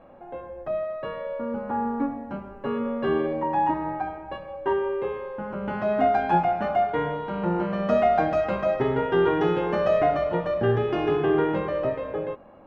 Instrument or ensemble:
solo piano